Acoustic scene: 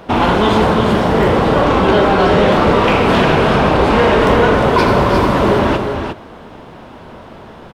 crowded indoor